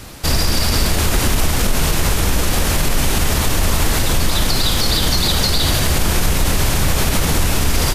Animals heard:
Dark-eyed Junco, Ovenbird